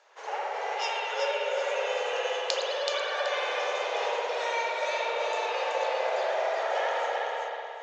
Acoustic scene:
park